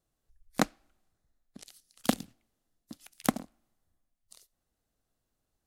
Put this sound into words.
candy bar drop
Picking up a dropping a snickers candy bar onto a wooden surface a bunch of times.